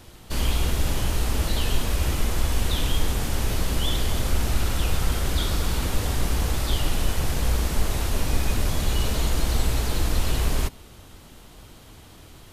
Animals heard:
Blue-headed Vireo, Golden-crowned Kinglet, Ovenbird, Red-eyed Vireo, Wood Thrush